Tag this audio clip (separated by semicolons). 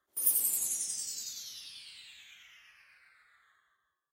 clinking; ching; clink; clank; metallic